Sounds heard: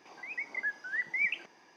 bird, wild animals, animal